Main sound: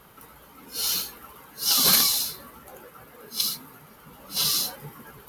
sniff